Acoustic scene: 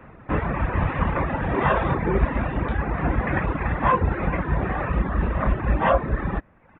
residential area